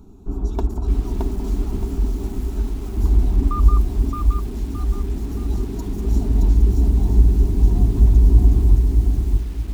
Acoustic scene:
car